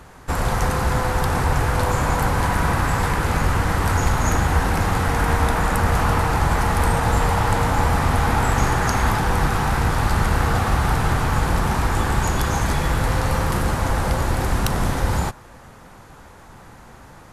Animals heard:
Black-capped Chickadee